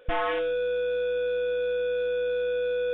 Line-out interference on a Motorola V60p